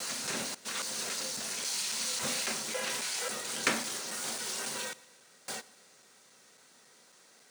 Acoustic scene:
kitchen